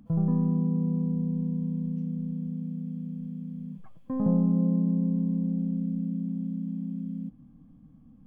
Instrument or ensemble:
electric guitar